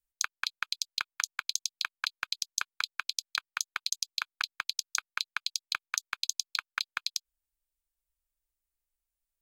Random Beat Loop 1
I created these Drum Beat/loops using Audacity.